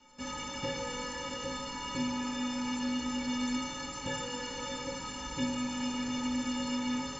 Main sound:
slide rail